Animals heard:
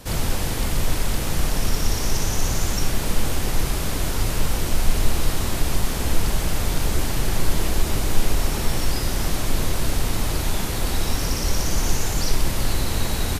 Black-throated Green Warbler, Northern Parula, Winter Wren